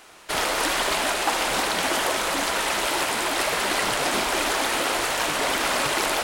River rapid Camp Blommaberg 1
Recording of a small rapid in the river Voxnan in Sweden.
Equipment used: Zoom H4, internal mice.
Date: 14/08/2015
Location: Camp Blommaberg, Loan, Sweden
Rapid, Water